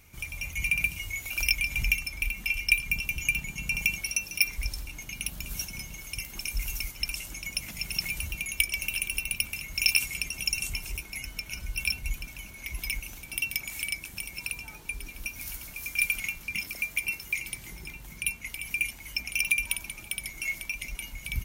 Sheeps Eating Grass